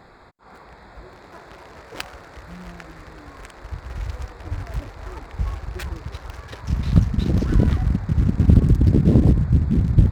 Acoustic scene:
park